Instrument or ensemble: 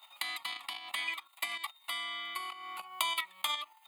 acoustic guitar